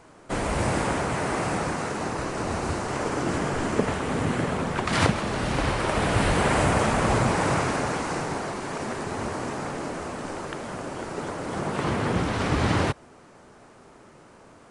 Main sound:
waves